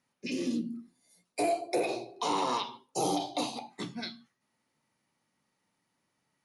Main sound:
throat clearing